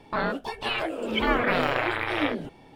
Robot Talk 02
A robot talking sound to be used in sci-fi games. Useful for robotic enemies and other artificial intelligent beings.
game, gamedev, gamedeveloping, games, gaming, high-tech, indiedev, indiegamedev, robot, science-fiction, sci-fi, sfx, talk